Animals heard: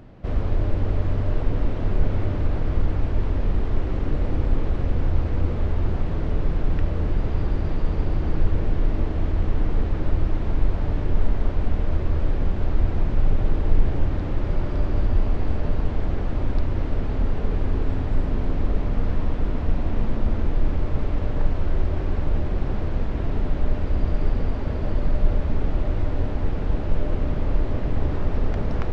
Black-and-white Warbler, Dark-eyed Junco